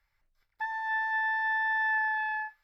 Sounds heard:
wind instrument and woodwind instrument, musical instrument, music